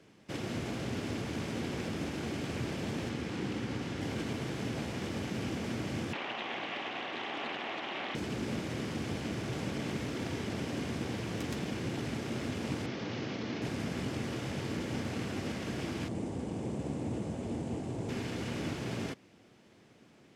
auto int heat blast max
auto car int a/c heat blast max
ac, c, auto, car, heat, a, blast, max, int